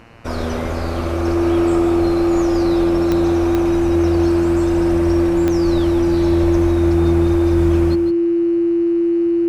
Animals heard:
Rufous-collared Sparrow, unidentified bird